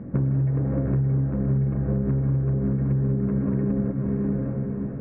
Low ambient
Sound created with electric guitar Phil pro
Effects used in post:
In Guitar Rig 4:
1. Tube compressor
2. AC Box amp
Speed slow down (-0.600)
ambient, atmosphere, background-sound, bass, creepy, drama, dramatic, drone, electric, ghost, Gothic, guitar, haunted, horror, low, phantom, power, scape, scary, sinister, suspense, terrifying, terror, thrill, weird